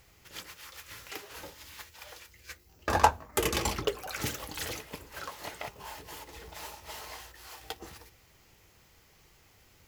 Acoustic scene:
kitchen